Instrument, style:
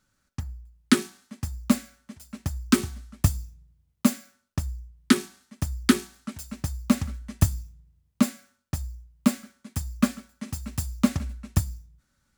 drum kit, funk